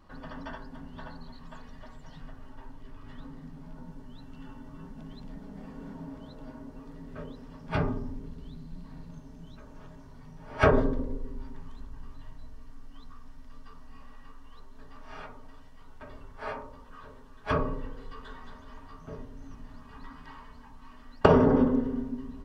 A mono field recording of a barbed wire fence on a blustery day. Two cows were jostling by the fence about 50m away, occasionally making contact. Piezo contact mic > Sony PCM M10
metal, contact-mic, steel, boing, twang, wire, rattle